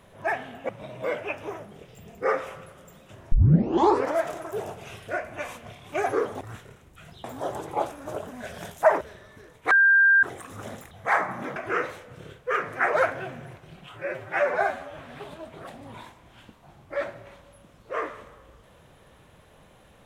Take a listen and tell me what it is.
Two enormous dogs are playing by pulling a deflated ball. One person says "go ahead" when I pass too close to them.
Recorded with a Sennheiser Ambeo Smart Headphones.
Normalized, hum and hiss reduction with Audacity.